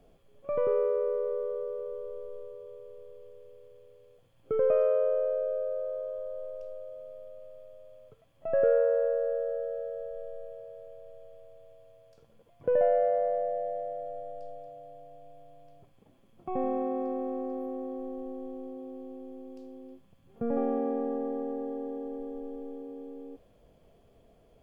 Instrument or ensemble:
electric guitar